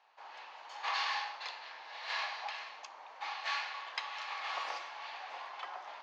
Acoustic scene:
restaurant